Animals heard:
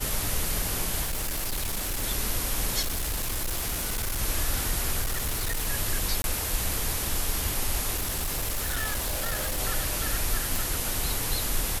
Erckel's Francolin, Hawaii Amakihi